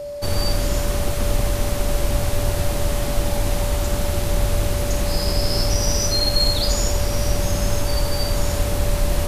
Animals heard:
Black-throated Green Warbler